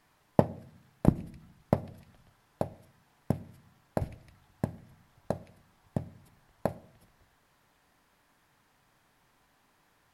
footsteps on wood-1
footsteps, wood